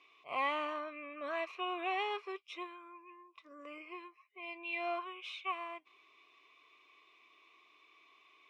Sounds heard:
female singing, human voice, singing